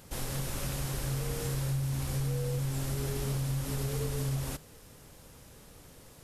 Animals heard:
White-tipped Dove